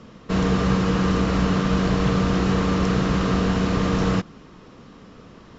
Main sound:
pump